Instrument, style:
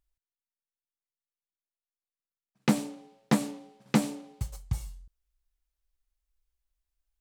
drum kit, funk